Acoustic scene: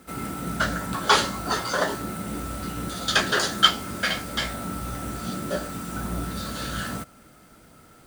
kitchen